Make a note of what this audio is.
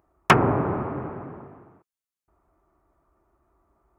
This sound was created using Frequency Modulation techniques in Thor (a synth in the Reason DAW).